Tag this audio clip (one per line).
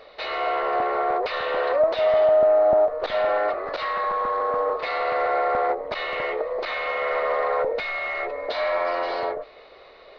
lo-fi
guitar